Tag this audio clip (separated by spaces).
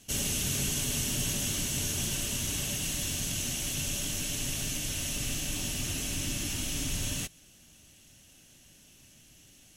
breakcoffee time waterstovecoffee